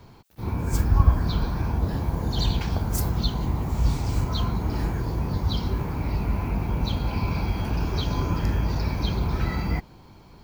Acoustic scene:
park